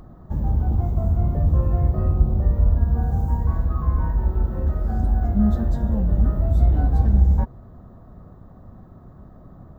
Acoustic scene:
car